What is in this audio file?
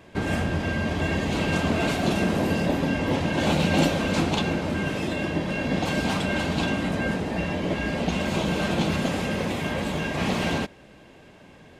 Railroad Crossing and Freight Train Passes
Cars and a motorcycle cross track just before the crossbuck begins to clang and a freight train rumbles past for about 5 minutes.
rail, car, traffic, train, crossbuck, freight, motorcycle, clang, railroad, tracks, field-recording